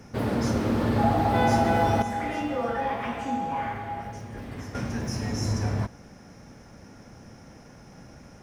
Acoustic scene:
subway station